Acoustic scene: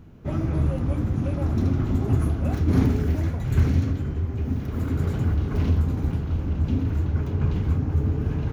bus